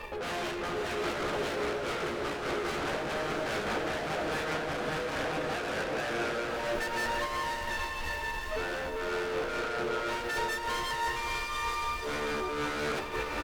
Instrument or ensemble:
wind octet